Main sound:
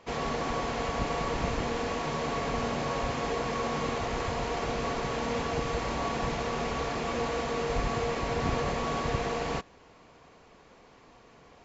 fan